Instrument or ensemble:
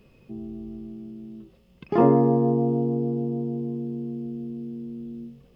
electric guitar